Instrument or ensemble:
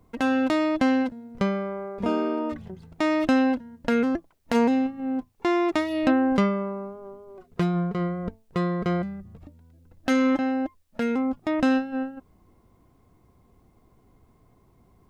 acoustic guitar